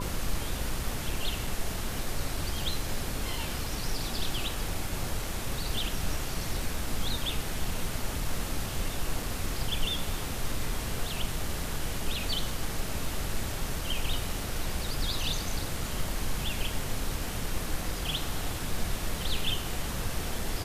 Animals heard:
Chestnut-sided Warbler, Ovenbird, Red-eyed Vireo, Yellow-bellied Sapsucker